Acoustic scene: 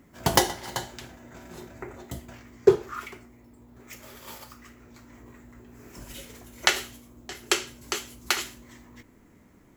kitchen